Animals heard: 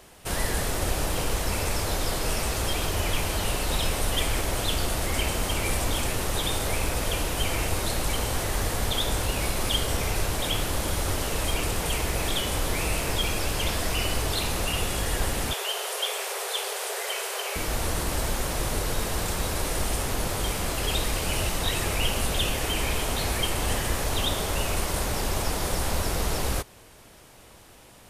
Black-headed Grosbeak